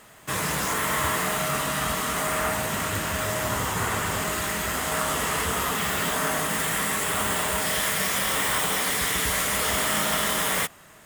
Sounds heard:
vacuum cleaner